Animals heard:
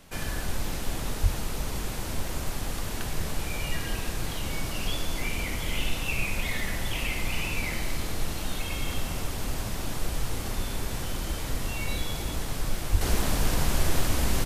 Black-capped Chickadee, Rose-breasted Grosbeak, Wood Thrush